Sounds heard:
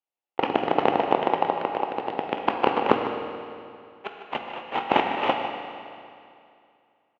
domestic sounds and home sounds